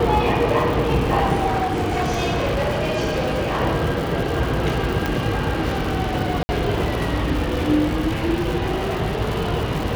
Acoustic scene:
subway station